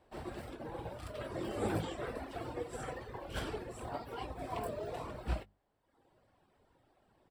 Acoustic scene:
crowded indoor